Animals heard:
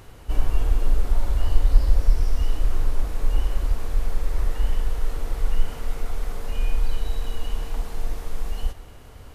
Hermit Thrush, Northern Parula